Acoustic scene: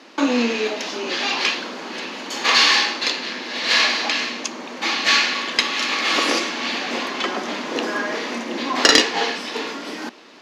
restaurant